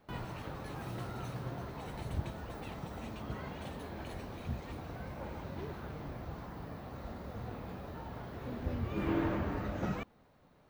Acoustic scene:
residential area